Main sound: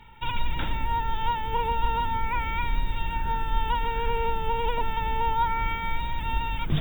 mosquito